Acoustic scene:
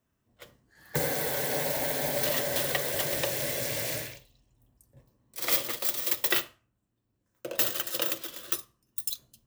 kitchen